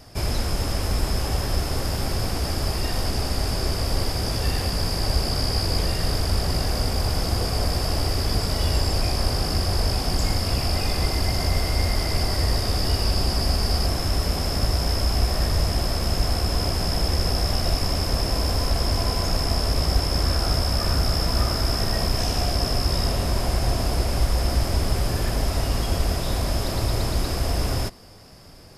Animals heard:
American Crow, Pileated Woodpecker